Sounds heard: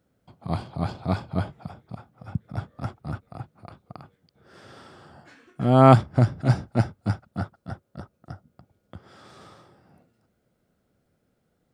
laughter, human voice